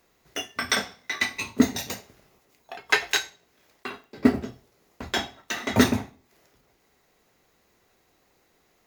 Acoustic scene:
kitchen